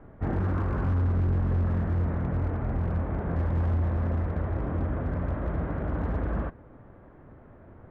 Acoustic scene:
street